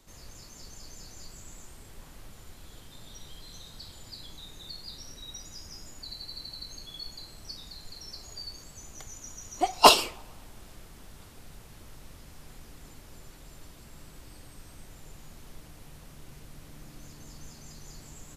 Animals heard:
Blackburnian Warbler, Golden-crowned Kinglet, Winter Wren